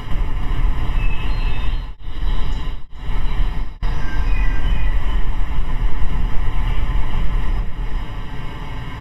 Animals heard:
Black-throated Blue Warbler, Hermit Thrush, Ovenbird, Red-eyed Vireo